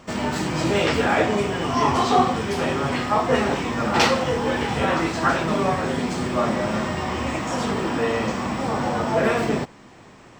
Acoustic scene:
cafe